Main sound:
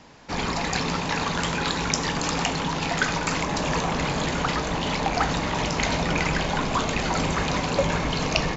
pump